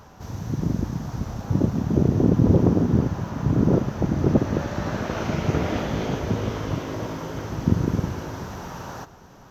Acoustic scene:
street